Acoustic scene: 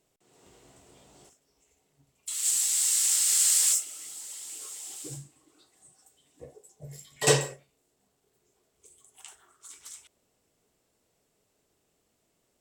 restroom